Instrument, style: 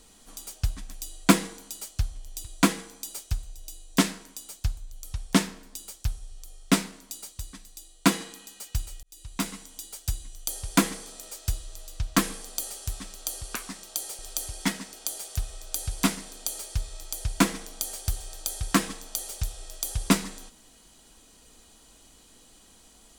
drum kit, rock